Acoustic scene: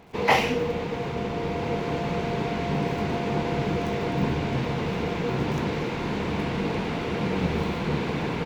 subway